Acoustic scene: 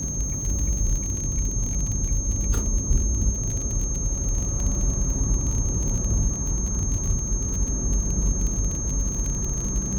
car